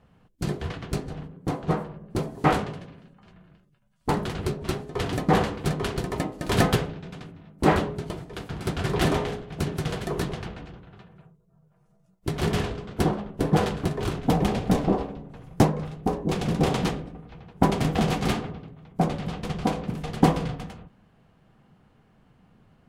Duct impacts
Shaking and banging a large empty metal box.